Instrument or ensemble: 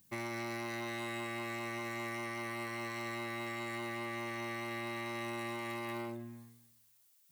cello